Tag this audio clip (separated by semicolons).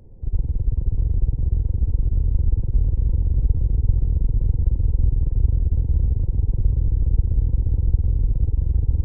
engine; plane